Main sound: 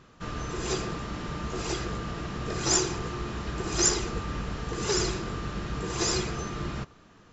slide rail